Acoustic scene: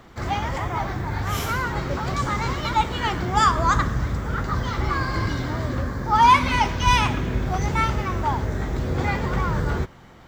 park